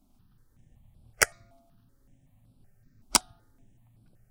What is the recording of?
Hitting Metal.L
Hitting metal several times